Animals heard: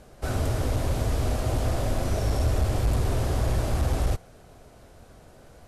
American Crow, Red-winged Blackbird